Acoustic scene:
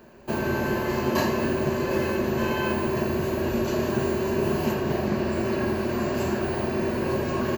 cafe